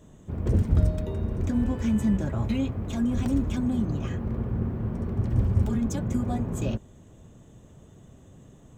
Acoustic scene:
car